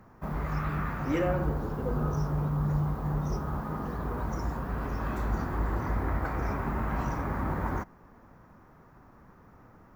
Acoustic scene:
residential area